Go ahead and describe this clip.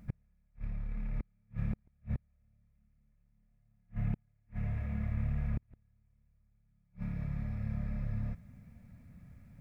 Horror music to play on the background of horror themed projects. created by using a synthesizer and Recorded with MagiX studio.